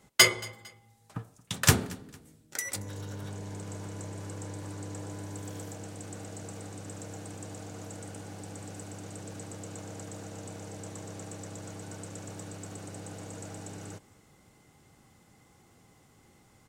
20x12x29 - Microwave Perc 01
The sound of opening microwave door, putting a cup into the microwave, turning it on, beeping when finished, opening door, then removing cup and then closing door